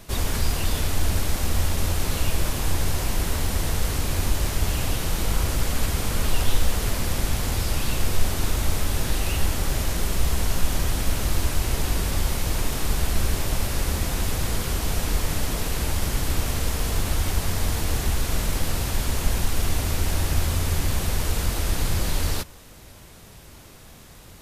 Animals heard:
Ovenbird, Red-eyed Vireo